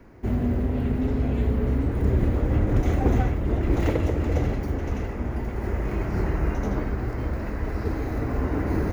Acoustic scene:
bus